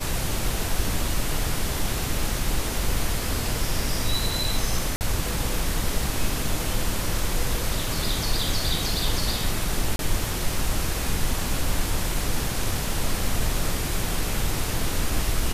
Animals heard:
Black-throated Green Warbler, Ovenbird